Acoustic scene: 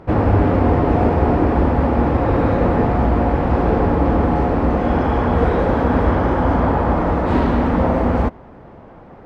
subway station